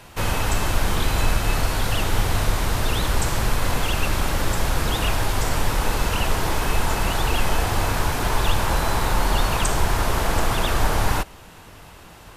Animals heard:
Black-throated Blue Warbler, Red-breasted Nuthatch, Red-eyed Vireo